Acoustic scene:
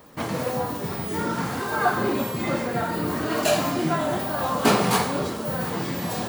crowded indoor